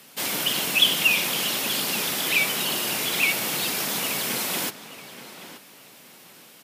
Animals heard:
Violet-backed Starling